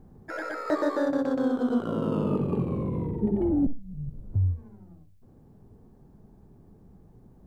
Syserr2-computer totally disagrees
System or Application Message or Notification
screeching, power, fun, dump, fail, absturz, fault, freeze, bluescreen, screech, halt